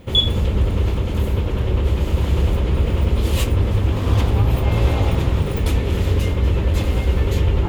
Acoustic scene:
bus